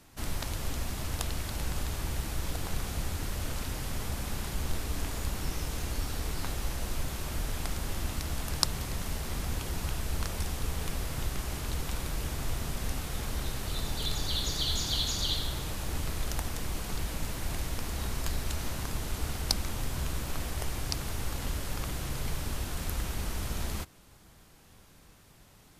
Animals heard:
Black-throated Blue Warbler, Brown Creeper, Ovenbird